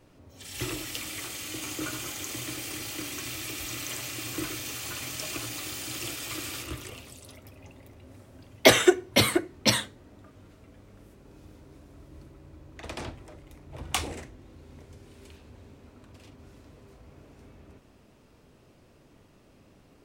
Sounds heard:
running water, window open close